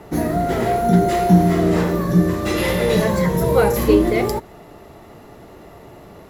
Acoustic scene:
crowded indoor